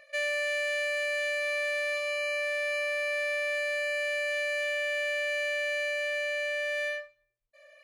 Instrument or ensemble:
tenor saxophone